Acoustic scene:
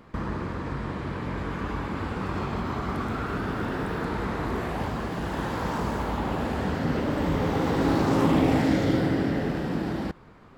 street